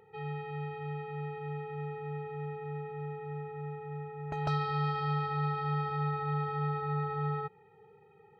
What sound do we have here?
Himalayan Singing Bowl #30
Sound sample of antique singing bowl from Nepal in my collection, played and recorded by myself. Processing done in Audacity; mic is Zoom H4N.
Lots of short taps in this sample and no droning.
ring, meditation, singing-bowl, ding, strike, tibetan-bowl, harmonic, clang, drone, gong, tibetan, percussion, metal, chime, hit, ting, metallic, brass, bronze, bowl, bell